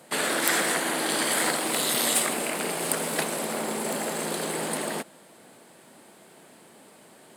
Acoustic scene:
residential area